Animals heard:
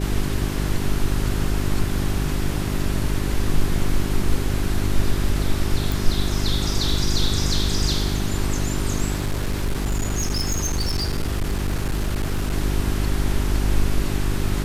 Blackburnian Warbler, Brown Creeper, Ovenbird